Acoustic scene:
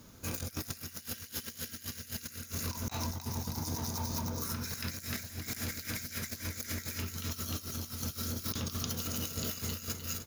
restroom